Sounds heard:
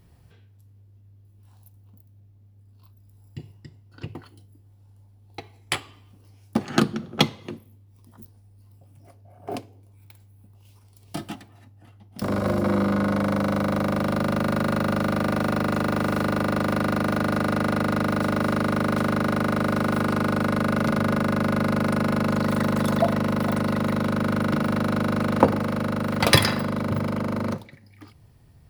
coffee machine, cutlery dishes